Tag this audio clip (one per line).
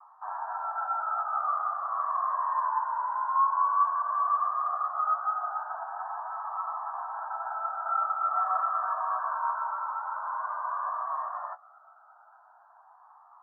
fear
field-recording
hydrophone
panic
rubber
siren